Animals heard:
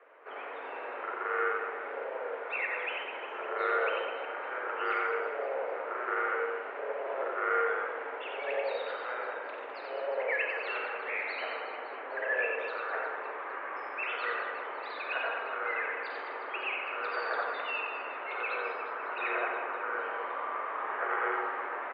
Gray Catbird